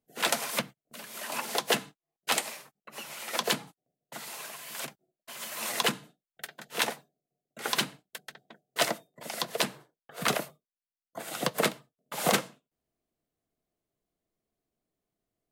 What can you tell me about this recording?
PS3 Disc Tray
Recoring of opening and closing playstation 3 disc tray
recording, Playstation, drums, zoom, Tray, sony, PS3, Disc, h5, opening, closing